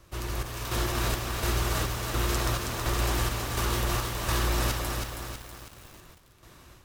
Rain Hitting Metal
Rain hitting he metal storage thing in the backyard.
rain, rainfall, raining, weather